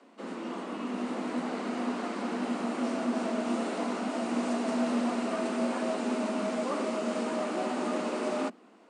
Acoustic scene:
subway station